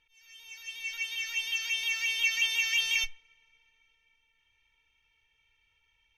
Frequency modulation weird sound.